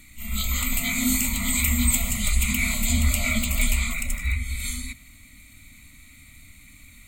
Enigmatic Loop 1
A mix of a different loop percussions played by a percussionist.
Assemblage de plusieurs sons tous differents. Une bonne dizaine de sons empilés...Quelques effets de wah wah flanger et autres pigments sonores.
Bruit, Babil, Alien, Bizarre, Star, brew, Spoc, Speak, Noise, Talk